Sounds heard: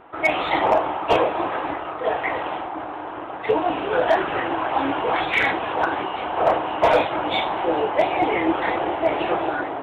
subway and metro and underground, rail transport, vehicle